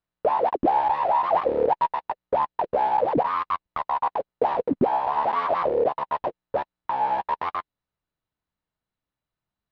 Nord Bass 2
Nord Lead 2 as requested. Basslines are Dirty and Clean and So are the Low Tone rhythms.
acid, synthesizer, ambient, glitch, idm, rythm, bassline, backdrop, soundscape, melody, nord, electro, background